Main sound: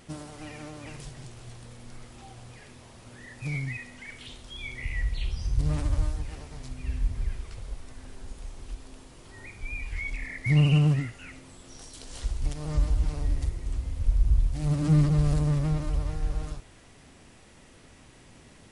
insect buzz